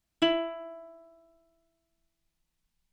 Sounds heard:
plucked string instrument, musical instrument, music